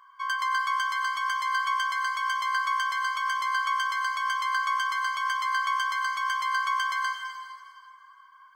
Horror style string sound
horror, string